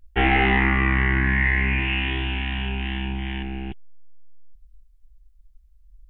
A acid one-shot sound sample created by remixing the sounds of